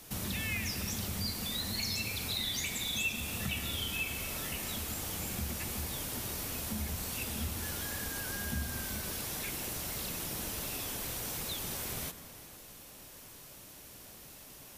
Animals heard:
White-bellied Go-away-bird, White-browed Robin-Chat